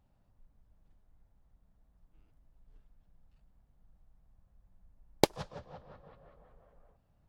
Three balloons burst under a brick arch in Castlefield, Manchester which displays the same physics as Echo Bridge, MA